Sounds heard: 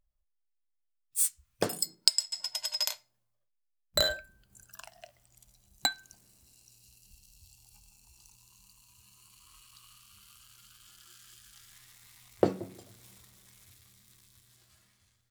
chink and clink, liquid, glass